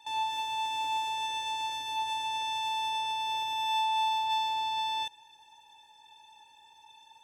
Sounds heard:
bowed string instrument, musical instrument, music